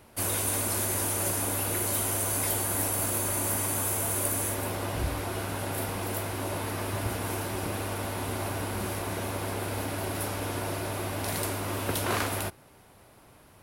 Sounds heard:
microwave, running water, toilet flushing